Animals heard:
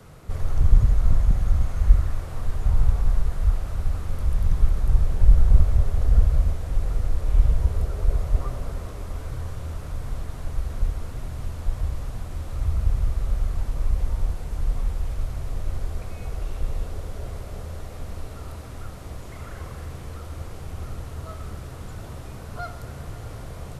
American Crow, Canada Goose, Red-winged Blackbird